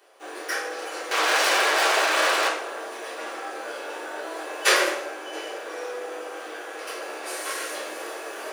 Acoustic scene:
cafe